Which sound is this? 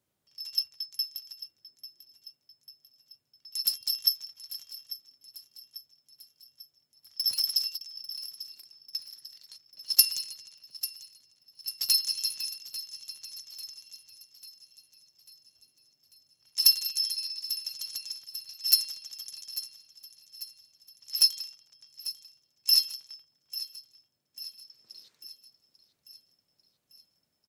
small indian jingle bells
Recording of small Indian, possibly Buddhist related double jingle bells. Various sounds from rhythmical to single hits.
Originally recorded to be used as a door jingle in a movie scene.
beat, bells, buddhist, hit, indian, jingle, rhythm, small